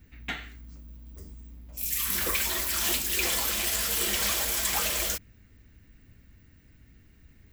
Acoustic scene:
kitchen